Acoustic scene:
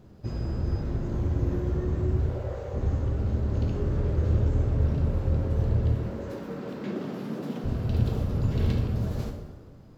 bus